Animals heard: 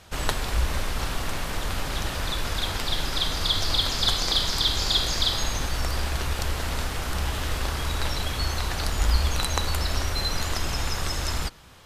Blackburnian Warbler, Brown Creeper, Ovenbird, Winter Wren